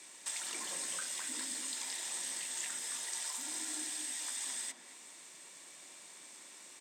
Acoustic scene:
restroom